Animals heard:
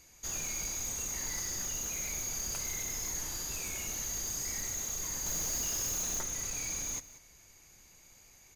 Barred Forest-Falcon, Hauxwell's Thrush